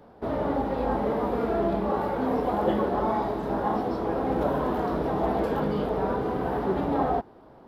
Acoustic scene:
crowded indoor